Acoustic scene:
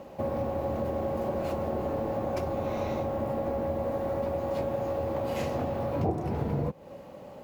bus